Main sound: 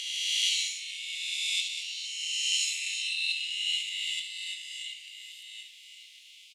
laughter